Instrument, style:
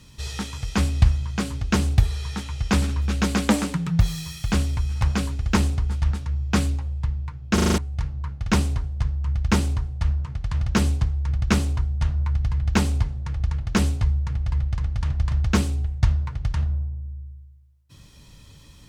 drum kit, rock